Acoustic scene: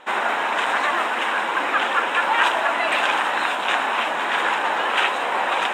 park